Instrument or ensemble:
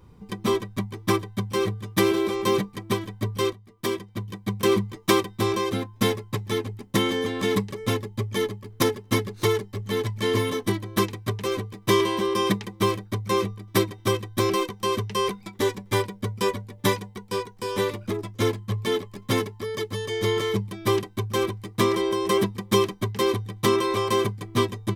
acoustic guitar